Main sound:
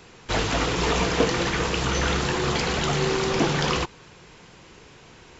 pump